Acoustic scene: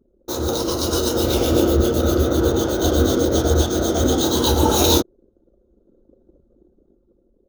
restroom